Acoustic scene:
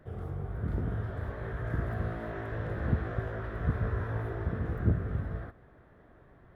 residential area